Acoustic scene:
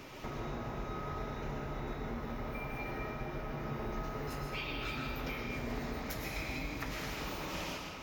elevator